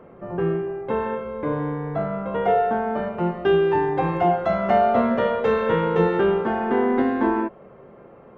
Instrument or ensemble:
solo piano